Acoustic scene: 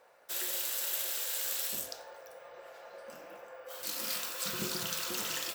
restroom